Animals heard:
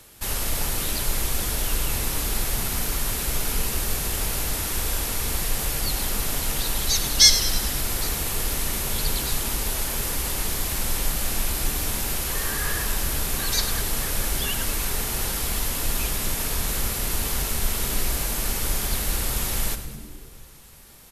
Erckel's Francolin, Eurasian Skylark, Hawaii Amakihi